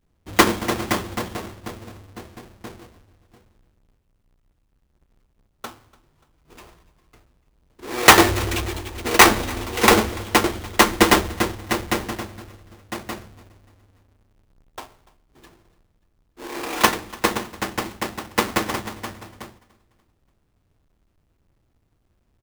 metal bender creaks clacks bending creaks harder
bender, bending, clacks, creaks, metal